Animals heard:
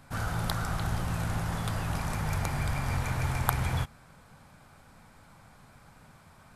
American Crow, Northern Cardinal